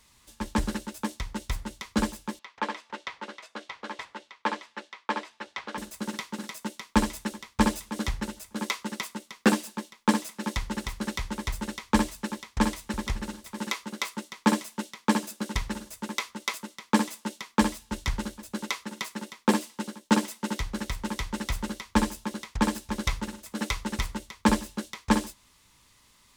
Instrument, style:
drum kit, latin